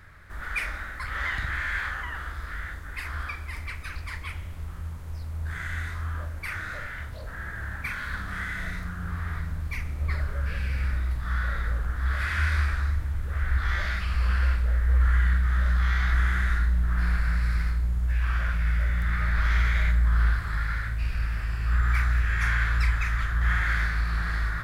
This recording was one of the first I did, using the Soundman OKM II and the TCD-D7 portable DAT recorder, way back in August 1994 in Kenmore, Scotland.
It seems, there were more crows about then. A car is heard in the background.
crows, binaural